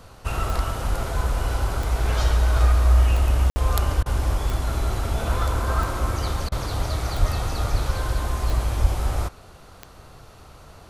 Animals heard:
Canada Goose, Swamp Sparrow